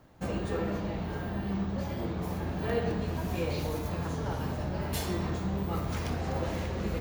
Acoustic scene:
cafe